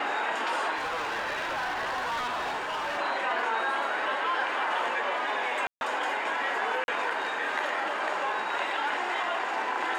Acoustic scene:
subway station